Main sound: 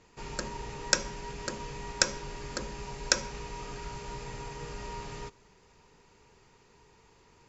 valve